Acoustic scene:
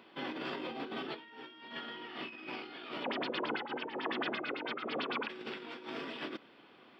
park